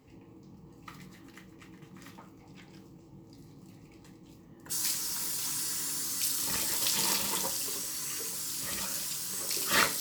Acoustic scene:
restroom